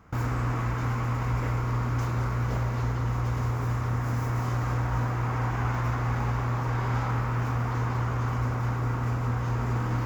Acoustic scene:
cafe